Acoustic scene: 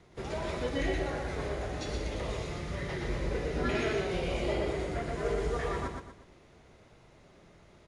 crowded indoor